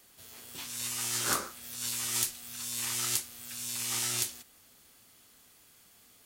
Short recording of a Jacob's Ladder constructed by a friend of mine.
This was taken from the audio track of a video shoot. Recorded with the internal microphone of a Sony DCR-TRV8 Handycam.
Still frame from the video: